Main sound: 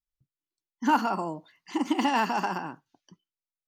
laughter